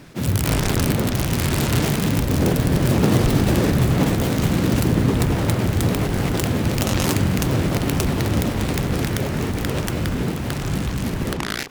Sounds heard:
crackle